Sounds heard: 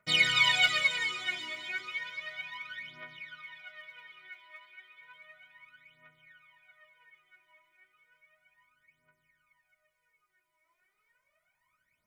musical instrument, music